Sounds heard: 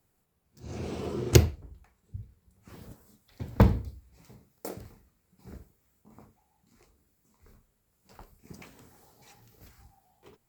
footsteps, wardrobe drawer open close